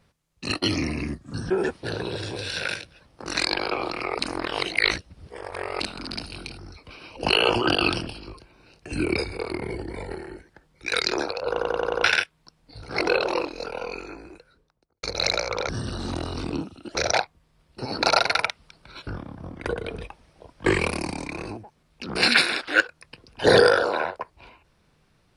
horrible gurgling monster
disturbing, creepy, beast